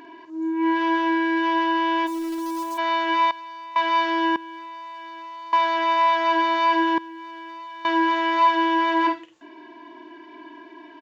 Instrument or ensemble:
baroque tenor recorder